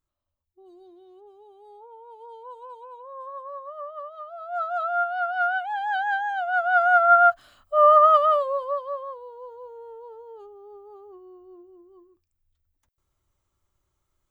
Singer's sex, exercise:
female, scales